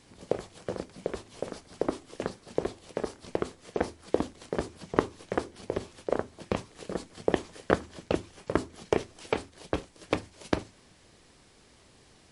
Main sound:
footsteps